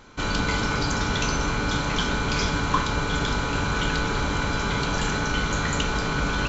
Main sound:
pump